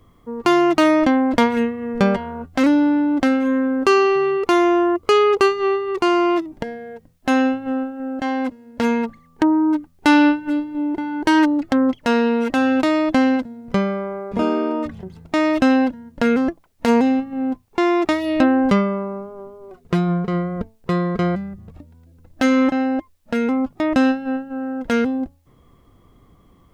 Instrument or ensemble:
acoustic guitar